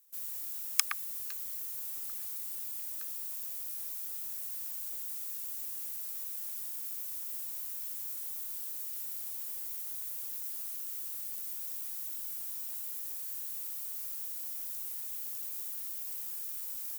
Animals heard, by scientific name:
Odontura aspericauda